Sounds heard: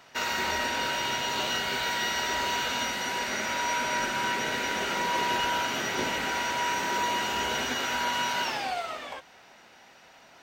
vacuum cleaner